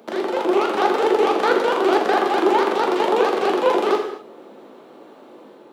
Blabber Glitch
Strange changing voice-like glitchy sounds devolving and becoming a quirky beat, made on the VCV Rack modular synth by modulating the volume and delay of an oscillator with another oscillator, and vice-versa.
beat, digital, electronic, glitch, harsh, modular, noise, synth, voice